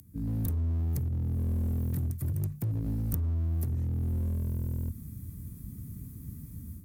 Jazz Bass A 6
jazz, music, jazzy
jazz, jazzy, music